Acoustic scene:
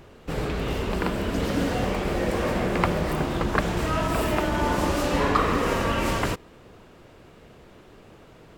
crowded indoor